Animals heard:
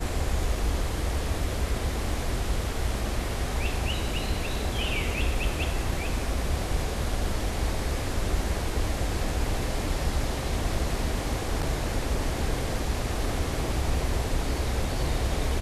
Great Crested Flycatcher, Veery